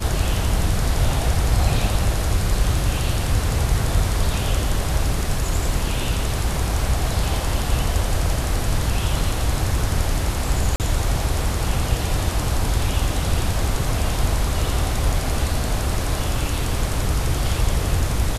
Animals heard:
Red-eyed Vireo